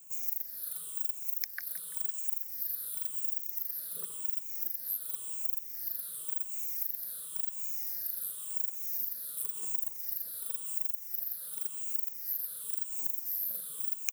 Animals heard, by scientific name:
Platycleis albopunctata